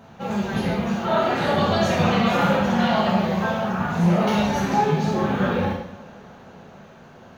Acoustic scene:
crowded indoor